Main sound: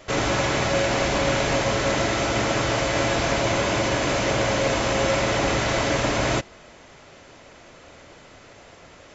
fan